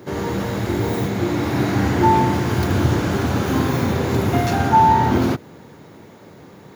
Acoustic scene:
street